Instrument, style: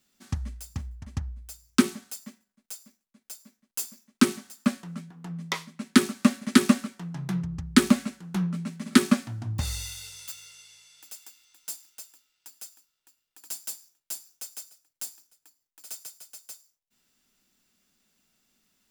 drum kit, hiphop